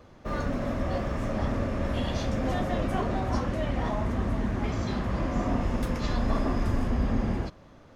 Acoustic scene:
subway